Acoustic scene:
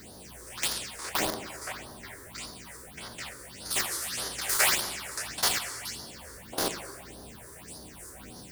kitchen